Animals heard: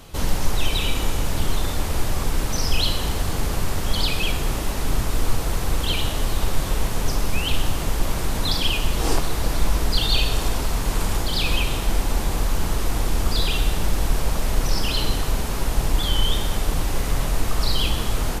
Eastern Chipmunk, Eastern Wood pewee, Red-eyed Vireo